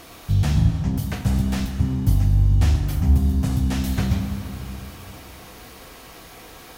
Vexst SoFunky 11OBPM New BasSiE Again, Amigo
A beat with a very funky bassline. Just fooling around more with VEXST's wonderful snares.